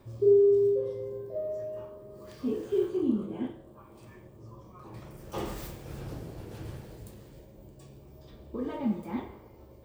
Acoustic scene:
elevator